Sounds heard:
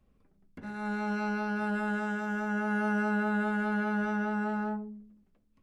bowed string instrument, musical instrument, music